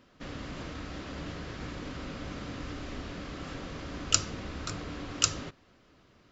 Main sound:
valve